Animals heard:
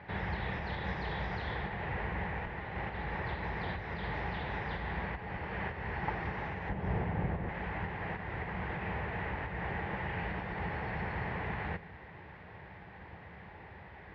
Dark-eyed Junco, Northern Parula, Ovenbird